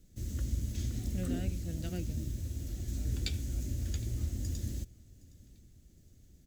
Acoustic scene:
restaurant